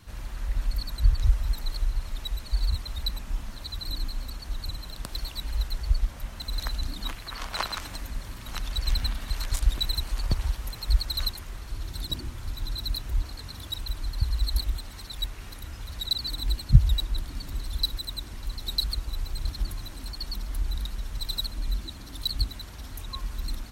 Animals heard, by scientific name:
Gryllus pennsylvanicus